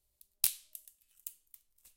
Twig Snap 02
Small twig being snapped in two. Recorded on a Zoom H4N using the internal mics.